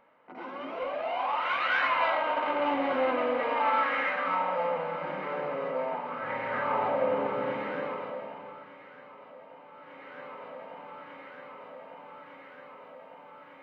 Reverse played Guitar Fx Sound used for a Arrangment. Created with Vita Sampler Power Guitar from Samplitude Music Studio ... Light Delay to get some Length for Ambient.